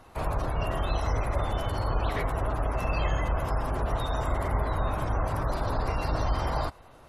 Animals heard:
Gray Catbird, Wood Thrush